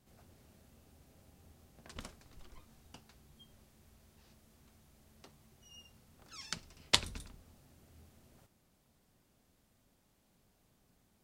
hollow wood door open then close
this is my bedroom door opening and then closeting. it was recorded with a sennheiser e835 dynamic microphone, and a behringer tube ultragain mic100 preamp.
close-door, door, wood, wood-door